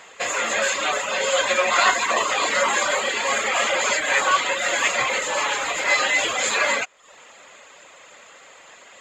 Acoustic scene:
crowded indoor